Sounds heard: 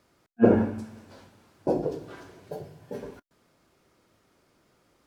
walk and footsteps